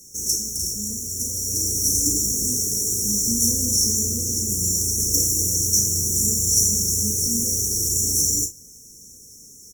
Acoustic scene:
cafe